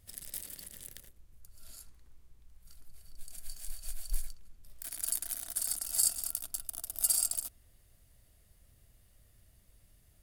Miked at 3-4" distance.
Seeds poured into metal and glass receptacles.